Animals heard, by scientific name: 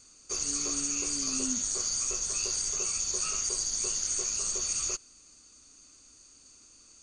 Boana albomarginata, Boana faber